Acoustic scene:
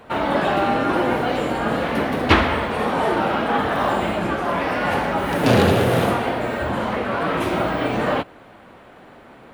crowded indoor